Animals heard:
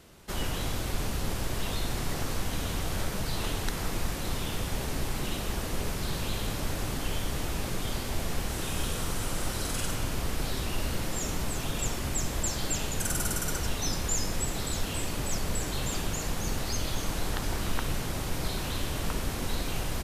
Red Squirrel, Red-eyed Vireo